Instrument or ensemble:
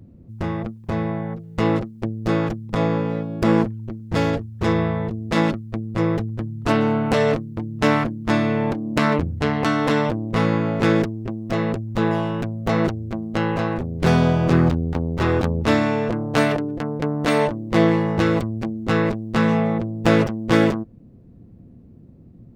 acoustic guitar